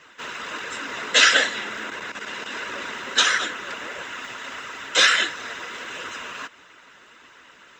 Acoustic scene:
bus